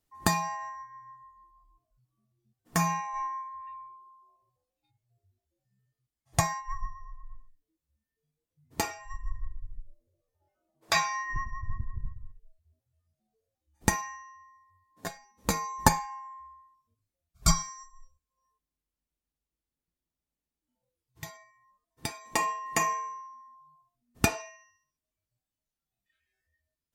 Hitting a metal spatula in various ways to create a couple of different sounds.